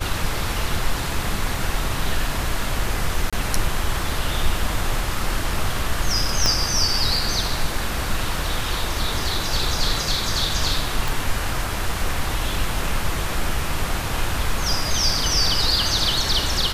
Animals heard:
Louisiana Waterthrush, Ovenbird, Red-eyed Vireo